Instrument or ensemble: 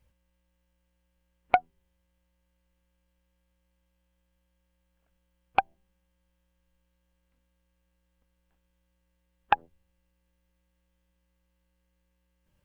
electric guitar